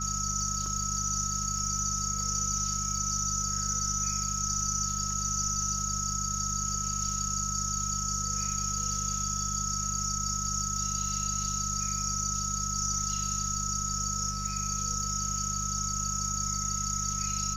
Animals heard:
Black-faced Antthrush, Cobalt-winged Parakeet, Gray-fronted Dove, Hauxwell's Thrush, Mealy Parrot, unidentified bird